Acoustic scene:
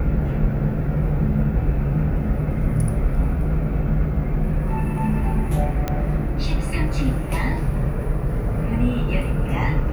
elevator